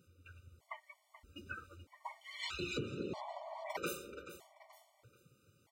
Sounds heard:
footsteps, wardrobe drawer open close